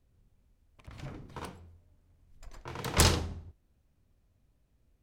door wood old with inlaid glass close hard rattle or window pane shutter
close, door, glass, hard, inlaid, old, or, pane, rattle, shutter, window, wood